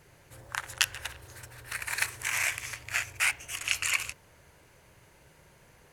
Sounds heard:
fire